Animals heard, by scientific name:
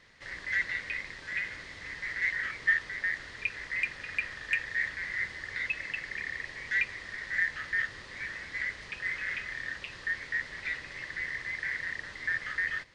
Sphaenorhynchus surdus